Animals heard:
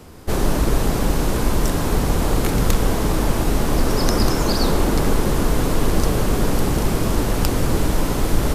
Magnolia Warbler